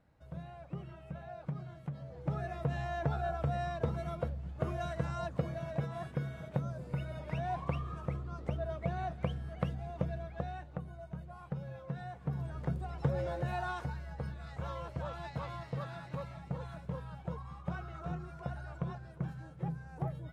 Recorded a indian ceremony on a central place in quito ecuador.